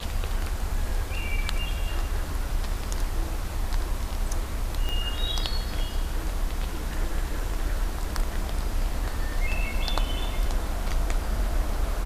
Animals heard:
Hermit Thrush